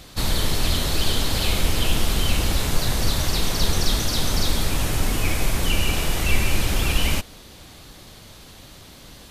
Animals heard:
American Robin, Ovenbird, Scarlet Tanager